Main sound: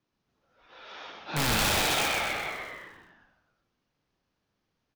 sigh